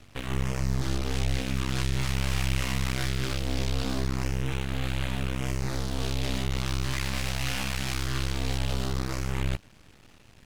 ABRSV RCS 003
Driven reece bass, recorded in C, cycled (with loop points)
bass, driven, drum-n-bass, harsh, heavy, reece